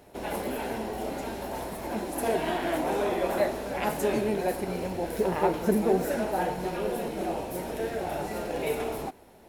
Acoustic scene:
subway station